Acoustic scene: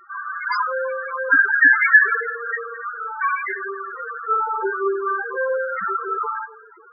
cafe